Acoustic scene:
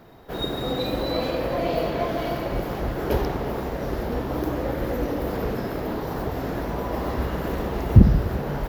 subway station